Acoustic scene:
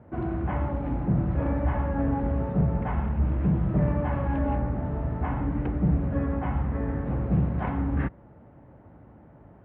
restaurant